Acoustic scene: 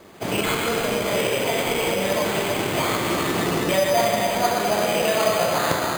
subway station